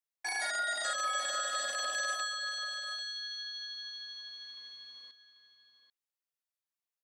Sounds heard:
telephone, alarm